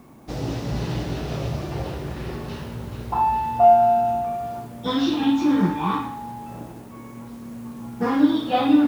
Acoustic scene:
elevator